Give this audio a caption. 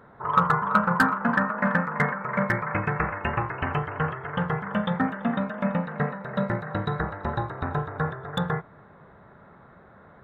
ARP A - var 4
ARPS A - I took a self created Juno (I own an Alpha-Juno 2) sound, made a little arpeggio-like sound for it, and mangled the sound through some severe effects (Camel Space, Camel Phat, Metallurgy, some effects from Quantum FX) resulting in 8 different flavours (1 till 8), all with quite some feedback in them. 8 bar loop at 4/4 120 BPM. Enjoy!
120bpm, arpeggio, feedback, juno, melodic, sequence